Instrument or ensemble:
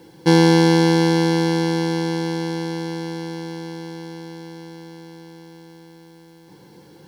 clavisynth